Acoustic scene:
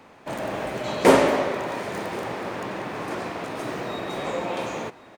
subway station